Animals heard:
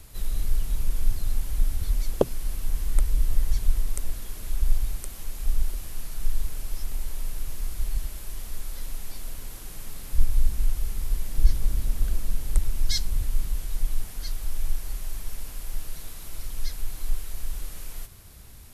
Hawaii Amakihi